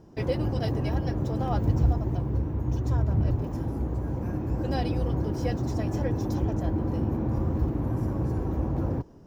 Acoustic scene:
car